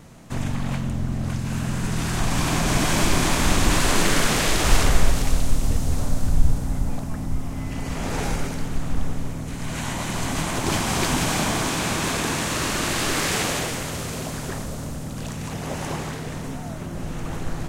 Daytime on the Seven Mile Beach in Negril, Jamaica. Small waves break, there is a powerboat passing.